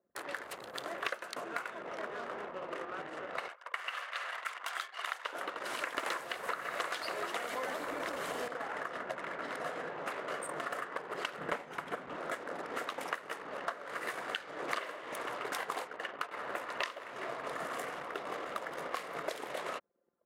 12.02.2011: about 14.00. Kutrzeby street park with a Poznan Army Monument. Poznan in Poland. sound event: a group of skates is riding skateboards.
click, field-recording, poland, poznan, skates, street